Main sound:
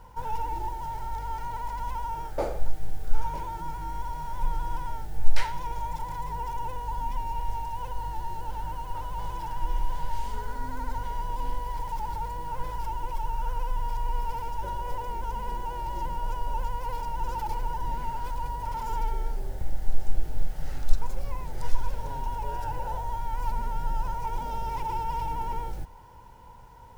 mosquito